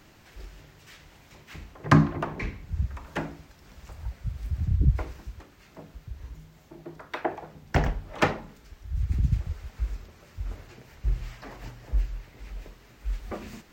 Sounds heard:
door open close, footsteps